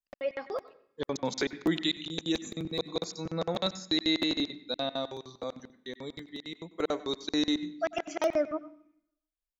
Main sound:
throat clearing